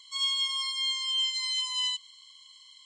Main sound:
crying